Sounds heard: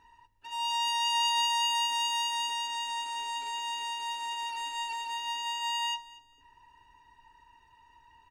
bowed string instrument, musical instrument, music